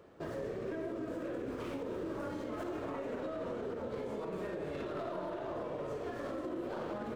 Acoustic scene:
subway station